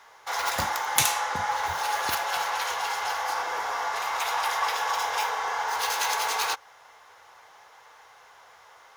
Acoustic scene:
restroom